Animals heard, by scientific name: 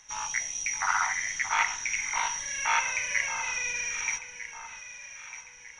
Phyllomedusa sauvagii, Physalaemus albonotatus, Pithecopus azureus, Scinax fuscovarius